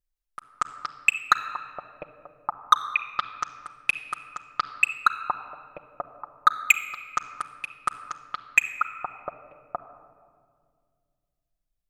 I made a click track sound. Then I increased the speed of sound and finally I added tremolo and Wahwah effects
sound, click, track